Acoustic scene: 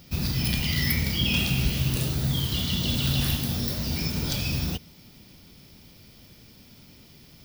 park